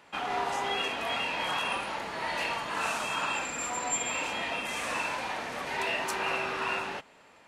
people shouting slogans (in Spanish), whistling and making all types of noises. Recorded during a demonstration at Paseo del Prado (Madrid) against cuts in research budget by the Spanish Government. Main slogan: "Investigar es trabajar" (Research is hard work). Olympus LS10 internal mics.